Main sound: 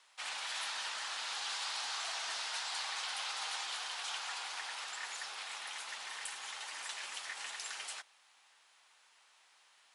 rain